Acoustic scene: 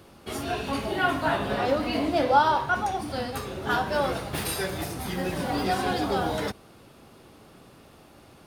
restaurant